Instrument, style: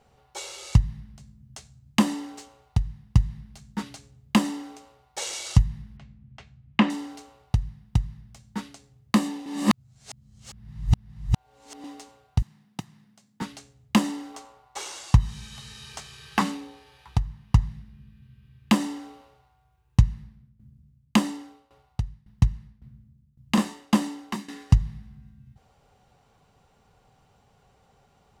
drum kit, rock